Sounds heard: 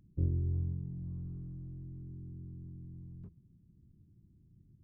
bowed string instrument, musical instrument, music